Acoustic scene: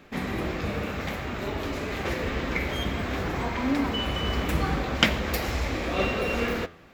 subway station